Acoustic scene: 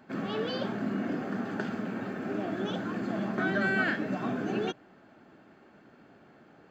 residential area